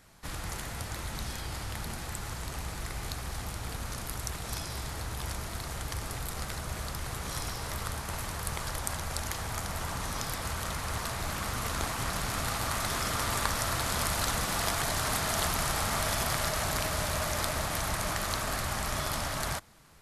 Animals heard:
Gray Catbird